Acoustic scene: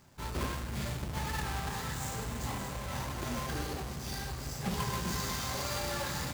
restaurant